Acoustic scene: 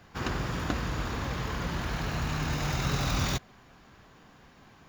street